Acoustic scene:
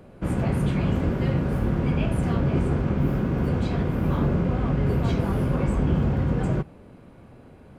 subway